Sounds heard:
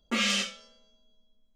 gong, percussion, musical instrument, music